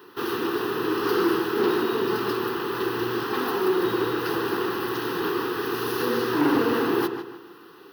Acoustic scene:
subway station